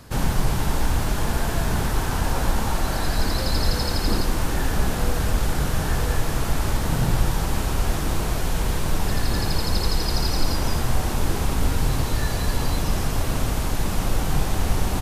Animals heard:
Blue Jay, Dark-eyed Junco, Yellow-rumped Warbler